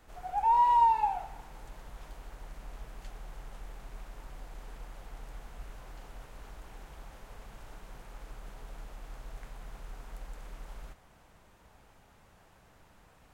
Call of a Tawny owl. Recorded in August 2009 in Perthshire /Scotland, using 2 AT3031 microphones and an Oade Brothers FR-2LE recorder.
field-recording, owl, ringtone, scotland, tawny-owl